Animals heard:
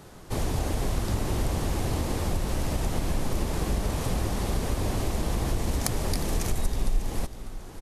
Blue Jay